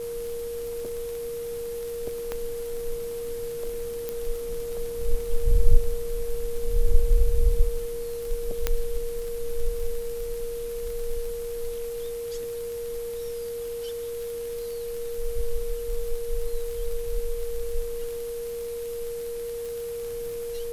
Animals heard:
Hawaii Amakihi